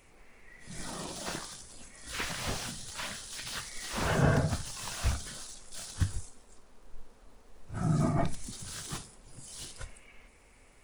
move and growl grizzly bear
sounds of a grizzly bear moving in the yellowstone national park.
animal, bear, best, grizzly